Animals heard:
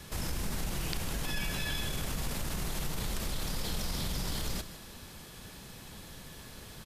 Blue Jay, Ovenbird, Unknown Mammal